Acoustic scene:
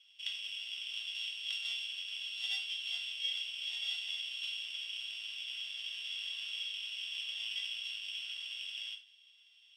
bus